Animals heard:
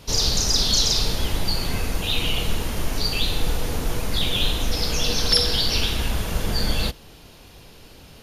Canada Warbler, Ovenbird, Red-eyed Vireo